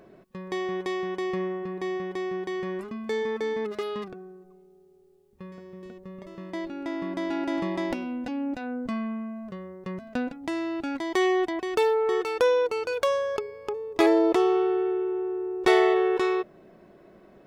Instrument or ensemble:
acoustic guitar